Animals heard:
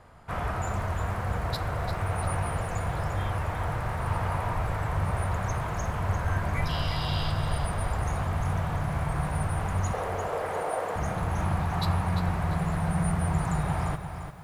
Black-capped Chickadee, Red-winged Blackbird, Tufted Titmouse